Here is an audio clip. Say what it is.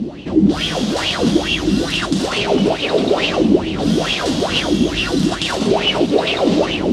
Welding conveyor 4 LOOPs-05
I machine welding and constructing Objects with welding conveyor and Robotic arm and actuators
constructing, factory, I, industrial, machine, machinery, Objects, robotic, welding